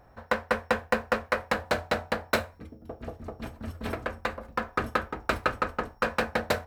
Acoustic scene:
kitchen